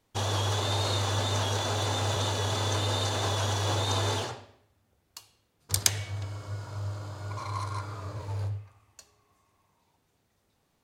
Espresso machine
Recording: Tascam DR-1
machine, espresso